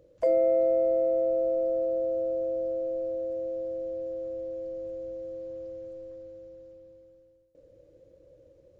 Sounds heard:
mallet percussion, percussion, musical instrument, music